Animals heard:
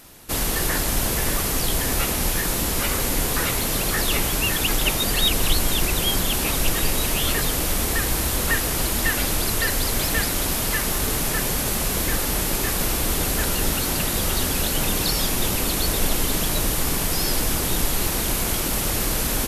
Erckel's Francolin, Hawaii Amakihi, House Finch